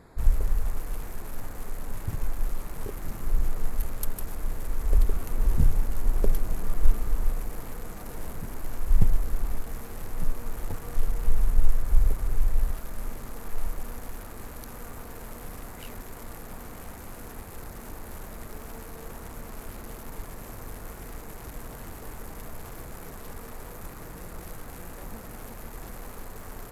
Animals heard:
Eurasian Skylark